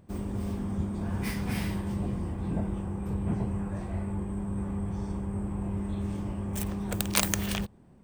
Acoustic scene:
bus